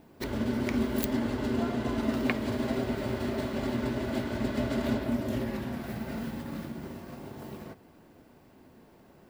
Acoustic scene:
kitchen